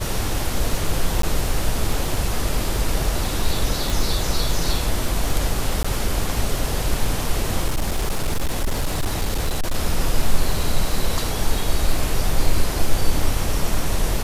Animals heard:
Ovenbird, Winter Wren